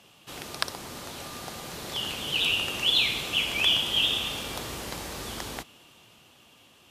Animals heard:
Red-eyed Vireo, Scarlet Tanager